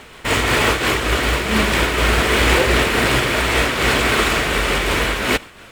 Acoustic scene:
park